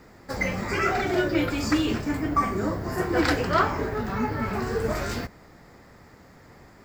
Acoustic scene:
crowded indoor